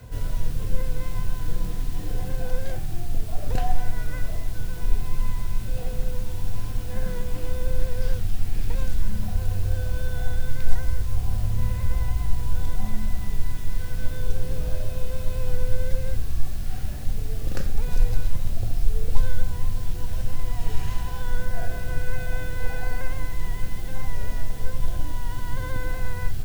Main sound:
mosquito